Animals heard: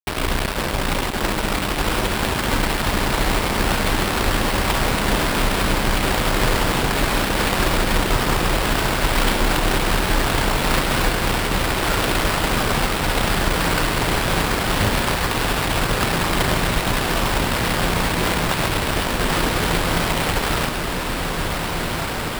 American Crow, Red-winged Blackbird